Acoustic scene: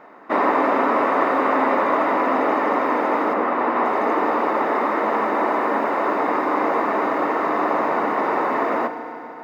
street